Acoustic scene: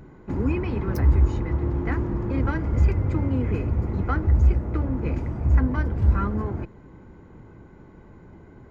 car